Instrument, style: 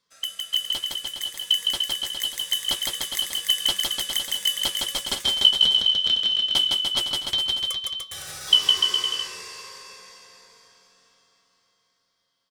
drum kit, jazz